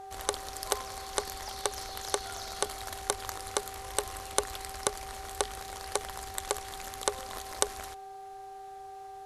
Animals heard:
Canada Goose, Ovenbird